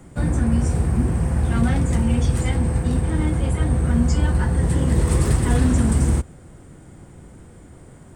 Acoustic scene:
bus